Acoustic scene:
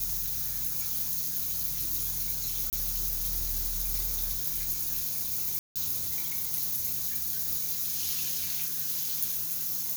restroom